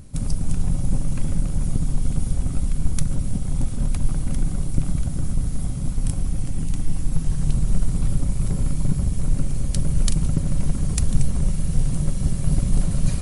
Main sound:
fire